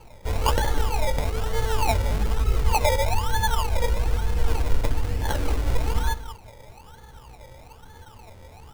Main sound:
mosquito